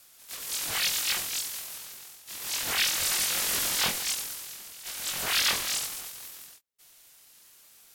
corto circuito
Arcade, circuito, Commodore, Corto, Lo-Fi, Robot, Speech